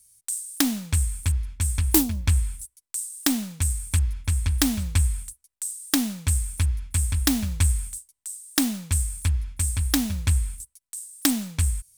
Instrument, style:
drum kit, hiphop